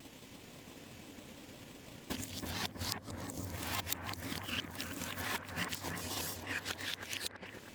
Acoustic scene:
restroom